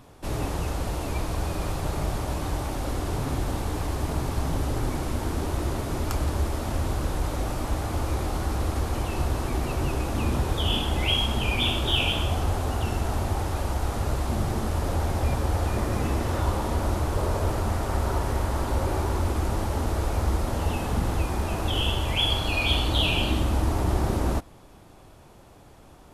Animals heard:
Baltimore Oriole, Scarlet Tanager